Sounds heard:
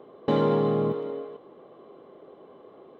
keyboard (musical), musical instrument, music